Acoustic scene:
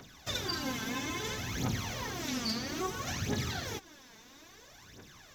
crowded indoor